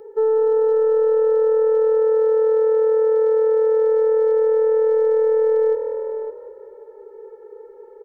from low 55hz sound, to more simple 440hz sine sound.
made from 2 sine oscillator frequency modulating each other and some variable controls.
programmed in ChucK programming language.
programming, sci-fi, sine